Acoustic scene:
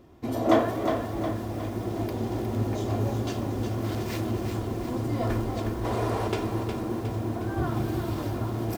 crowded indoor